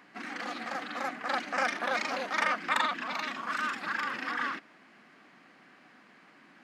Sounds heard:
gull and seagull, bird, wild animals, animal